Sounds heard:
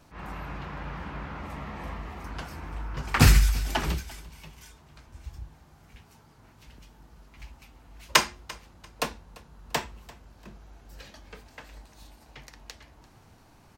footsteps, light switch, window open close